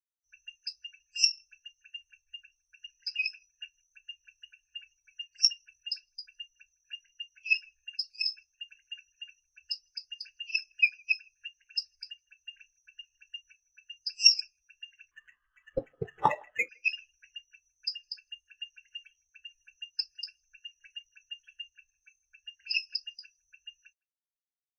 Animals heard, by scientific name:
Dendropsophus minutus, Dendropsophus nanus, Leptodactylus podicipinus